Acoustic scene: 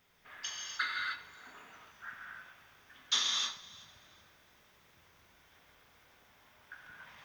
elevator